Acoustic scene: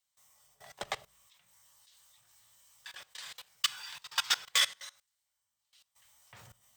kitchen